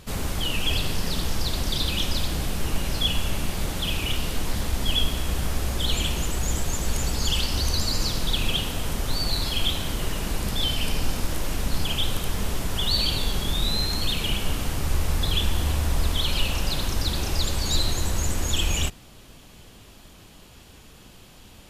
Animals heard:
Black-and-white Warbler, Chestnut-sided Warbler, Eastern Wood pewee, Ovenbird, Red-eyed Vireo